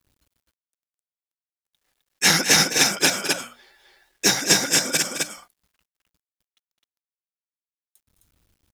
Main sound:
cough